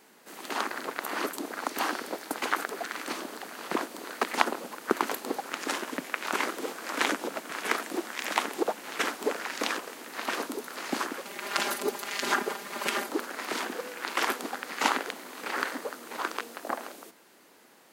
sound of footsteps on gravel. RodeNT4>iRiverH120(Rockbox)/ pasos sobre grava